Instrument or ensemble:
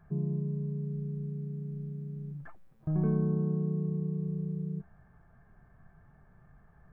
electric guitar